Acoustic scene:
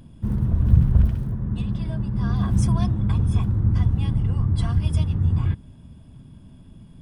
car